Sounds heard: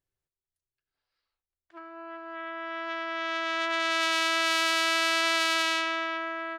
trumpet, brass instrument, musical instrument, music